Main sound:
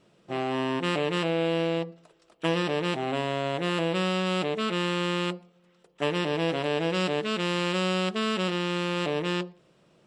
saxophone